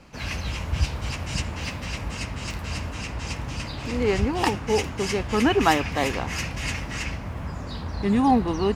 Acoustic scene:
park